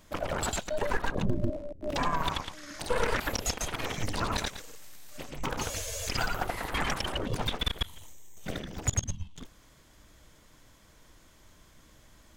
Created a module chain with the intention of generating something "inhuman". "weird sounds" initial render, "weirder sounds" adjusted with additive synth elements toned down, "weirdest sounds" I realized I could open a portal to hell by focusing on one modulation path after the previous adjustments.
shriek, sfx, modulation, alien, sound-effect, flutter, demonic, screech, hiss, groan, squeak, space, digital, beep, monster, evil, whisper, tech, sci-fi, laugh, noise, synth, grunt, additive, creak, animal, breath, squeal, chirp, murmur